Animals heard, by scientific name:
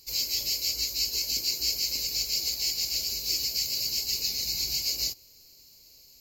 Cicada orni